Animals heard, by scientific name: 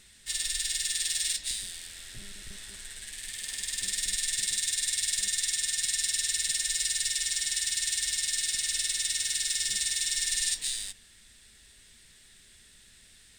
Psaltoda harrisii